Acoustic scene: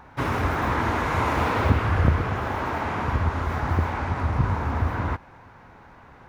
street